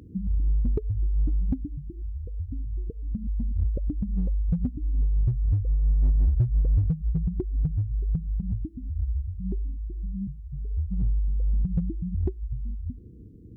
Heavily processed VST synth sounds using various filters, delays, flangers and reverb.
Blips, Sub, Trippy, VST, VSTi, Water